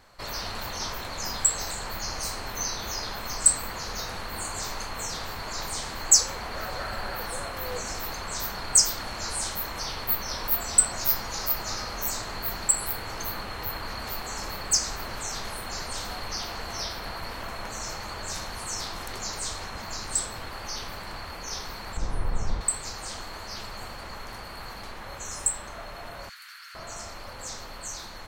Early morning with parrots and other birds
belo-horizonte, bird, birds, brasil, brazil, cachoeiras, countryside, field-recording, forest, minas-gerais, morning, nature, parrots, rio-acima, rural, tangara